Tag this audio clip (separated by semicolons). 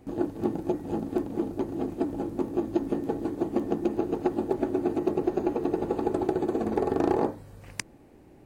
mug; spinning; tea